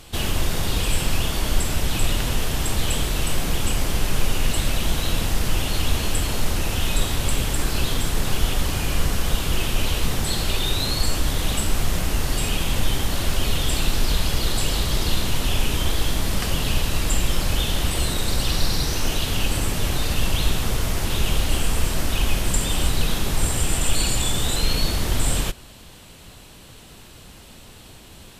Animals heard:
Black-throated Blue Warbler, Eastern Wood pewee, Ovenbird, Red-eyed Vireo, Unknown